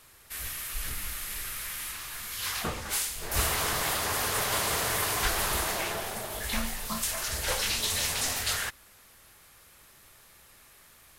Someone having a shower.
daily-life, Shower, Water